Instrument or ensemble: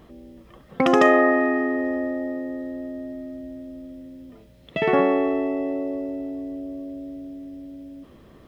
electric guitar